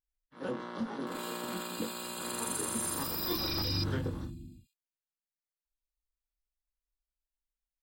radio shudders8x
grm-tools, radio, sound-effect, shudder